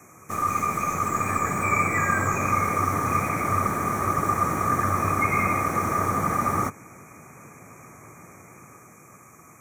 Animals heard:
American Robin, Blackburnian Warbler, Ovenbird, Scarlet Tanager, Wood Thrush